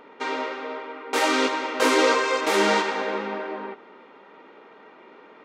brass loop
a short loop with reverb